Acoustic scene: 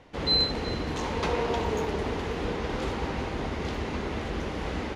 subway station